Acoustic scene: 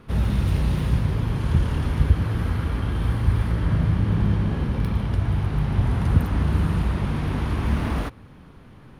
street